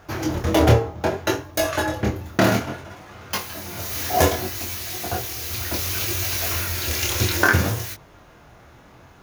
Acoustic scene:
kitchen